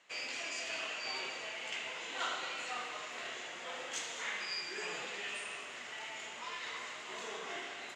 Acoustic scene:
subway station